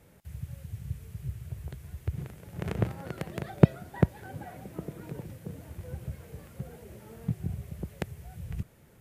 crackle fx
i went to a zoo and recorded a few things
crackle, fx, noise